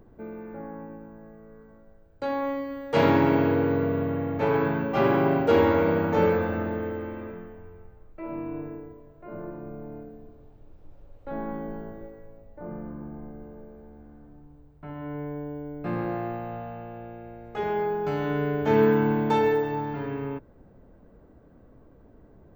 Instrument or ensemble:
solo piano